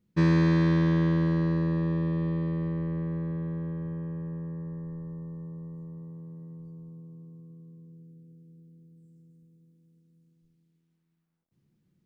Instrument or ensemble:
harpsichord